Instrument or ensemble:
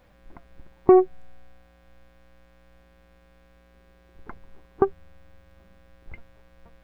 electric guitar